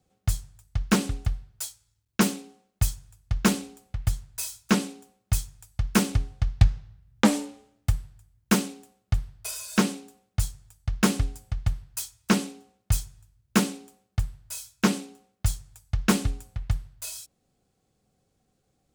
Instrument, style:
drum kit, funk